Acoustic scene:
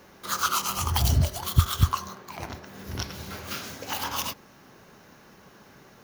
restroom